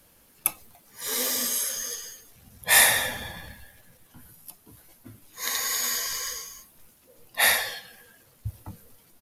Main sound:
sigh